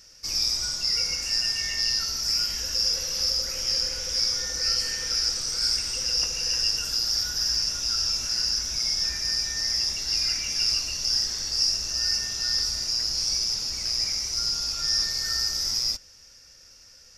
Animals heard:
Amazonian Motmot, Hauxwell's Thrush, Little Tinamou, Screaming Piha, White-throated Toucan, unidentified bird